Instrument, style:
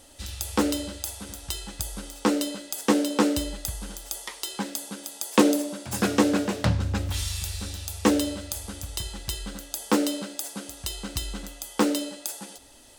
drum kit, afrocuban